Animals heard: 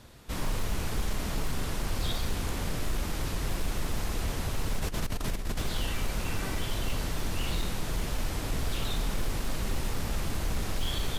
Blue-headed Vireo, Swainson's Thrush